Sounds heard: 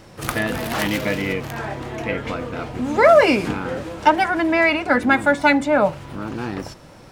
conversation, speech, human voice